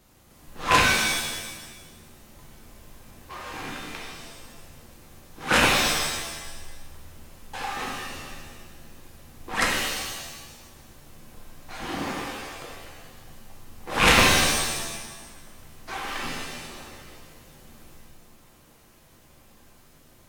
Bag rustle
Picking stuff up from a bag. Recorded with an Zoom H4n.